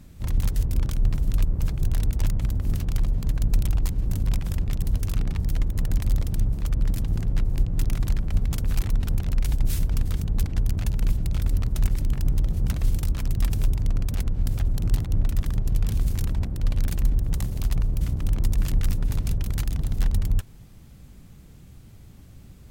Synthetic Fire Effect
This sound is a fully artificial fire effect made in Pure Data and is based on an example in Andy Farnells book Designing Sound. It's made by filtering and modulating white noise (subtractive synthesis). I've modified it and made it stereo. After writing it into a file I made some edits (start/end fade etc.) in Sound Forge Pro. If You want to make it an eternal flame ... it's perfectly loopable ;)
PS: One advantage of synthetisis is that there are absolutely no unwanted sounds (like interfering noise one might get by recording a fire out in the field).
synthetic, atmosphere, ambiance, effect, burning, hissing, noise, crackling, sound, hiss, ambient, sfx, synth, pure-data, artificial, sound-design, fire, digital, combustion, blazing, ambience, fx